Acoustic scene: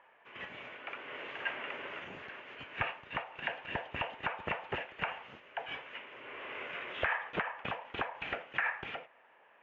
kitchen